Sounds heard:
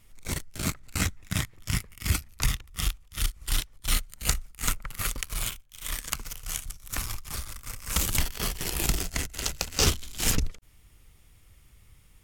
tearing